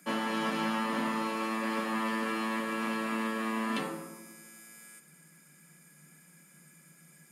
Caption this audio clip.
weak electric - weak electric
Electric shaver, metal bar, bass string and metal tank.
processing, motor, tank, metal, engine, shaver, metallic, electric, Repeating